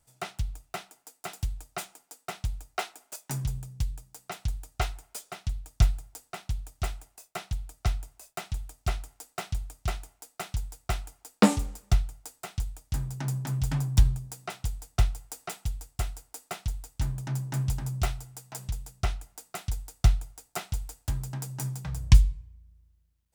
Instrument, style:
drum kit, latin